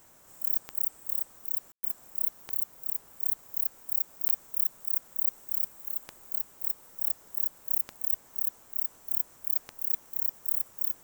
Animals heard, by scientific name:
Platycleis sabulosa